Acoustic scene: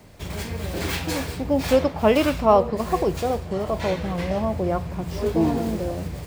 restaurant